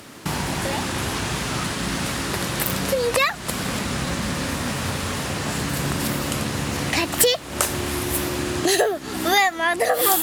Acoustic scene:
residential area